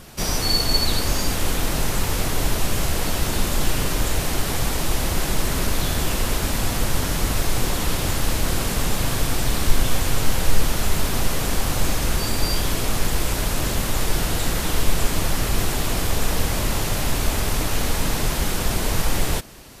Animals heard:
Black-throated Green Warbler, Blue-headed Vireo